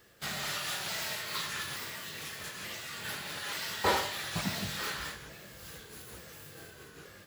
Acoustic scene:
restroom